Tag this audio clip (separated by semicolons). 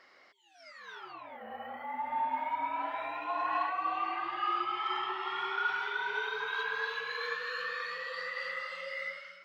electronic; processed; synthesized; ableton; elevating; sweep-by; riser